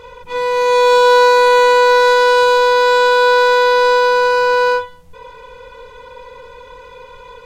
violin arco non vib B3
violin arco non vibrato
non, arco, violin, vibrato